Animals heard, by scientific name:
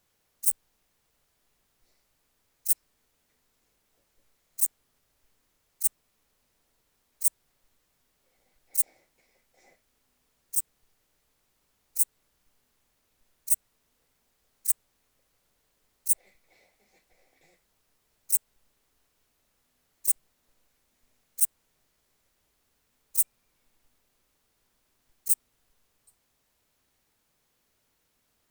Eupholidoptera megastyla